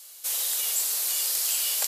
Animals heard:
Red-breasted Nuthatch, Red-eyed Vireo